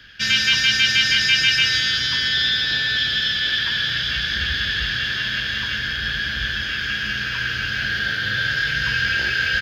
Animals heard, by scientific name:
Pomponia yayeyamana